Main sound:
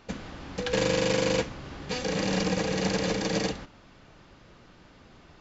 slide rail